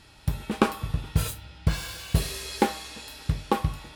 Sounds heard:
drum kit, percussion, musical instrument, music